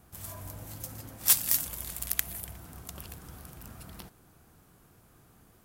Passos em folhagens
Caminhando sobre folhas secas e gravetos.
Estação: Outono
* Foi gravado bem perto das folhas, mas ainda sim há vazamento de sons que vem de fora da fazenda. Basta uma varredura de frequências indevidas e tudo estará resolvido.
(Footsteps on leaves and gravels)
Gravado com celular Samsung galaxy usando o App "Tape Machine Lite".
(Recorded with Samsung Galaxy using "Tape Machine" App for Android)
16 bit
Mono